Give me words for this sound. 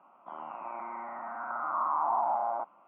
Some kind of digital stretching sound or something like that.